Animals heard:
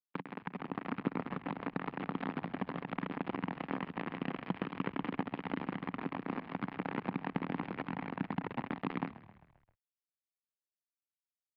Northern Cardinal